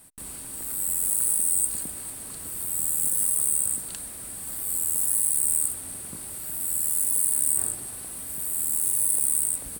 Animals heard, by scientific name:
Uromenus rugosicollis